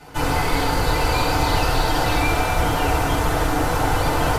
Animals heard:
American Robin, Eastern Wood pewee, Ovenbird, Pine Warbler